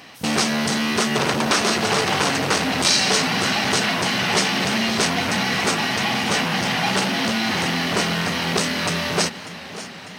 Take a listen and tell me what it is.
An assortment of strange loopable elements for making weird music. A snippet from the cult classic thrash band "Warfare" from a practice cassette tape circa 1987.
band, disorted, noisy